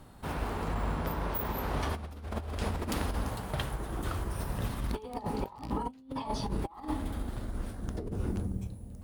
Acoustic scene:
elevator